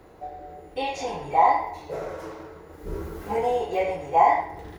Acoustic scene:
elevator